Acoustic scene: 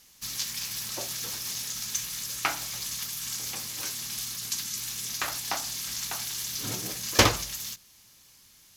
kitchen